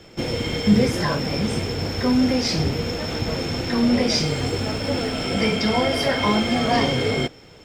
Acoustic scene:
subway